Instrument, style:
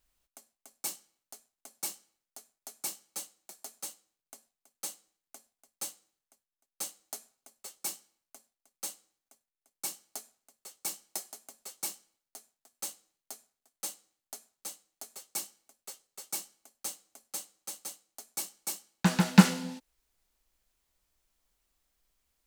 drum kit, jazz